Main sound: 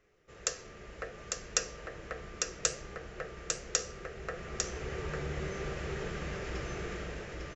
valve